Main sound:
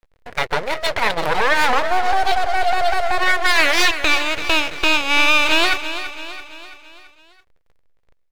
laughter